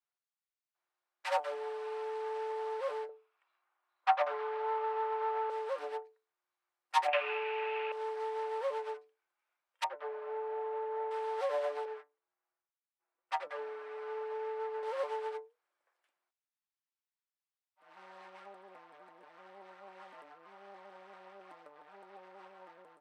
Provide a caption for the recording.
pvc fujara samples 3
Some phrases and swooshes, etc. of PVC fujara flute in D
ethnic-instruments, fujara, overtone-flute, overtones, pvc-fujara, sample, woodwind